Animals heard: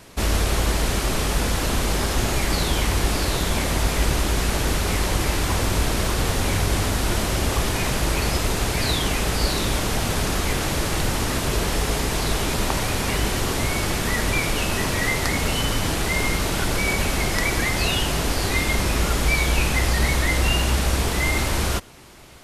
Yellow-backed Oriole